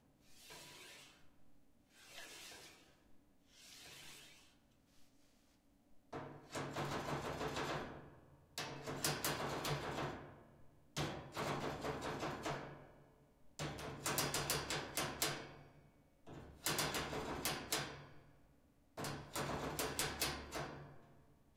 Metal and Glass Foley
What happens when you put me in a room with a metal radiator, metal ruler, a glass jar with a metal lid and a Zoom H2.
Edited with Audacity.
shake, heater, vibrating, ruler, vibrate, shaker, rubbing